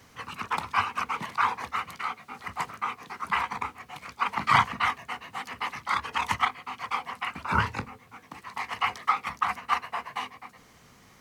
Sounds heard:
dog, domestic animals and pets, animal